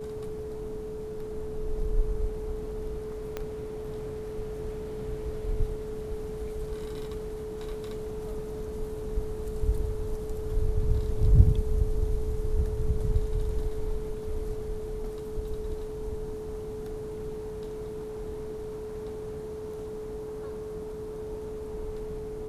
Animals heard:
Canada Goose